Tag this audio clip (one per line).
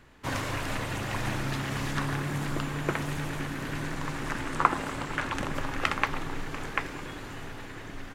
car
passing
puddle
volvo
field-recording
car-pass
mud
engine
gravel
vehicle
drive-by
saloon
splash
outdoors